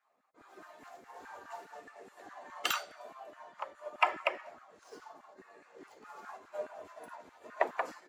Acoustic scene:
restaurant